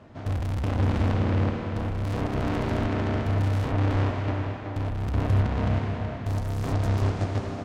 Electronic Tension Buildup (battlefield 3 inspired)
Created for suspense and tension
Ableton, battlefield-3, computer, digital, distortion, electronic, filters, generated, glitch, repeat, rhythm, suspension, tension